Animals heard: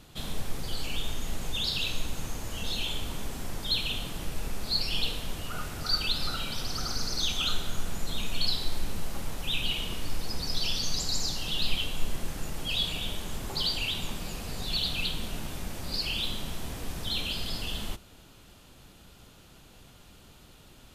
American Crow, Black-and-white Warbler, Black-throated Blue Warbler, Chestnut-sided Warbler, Red-eyed Vireo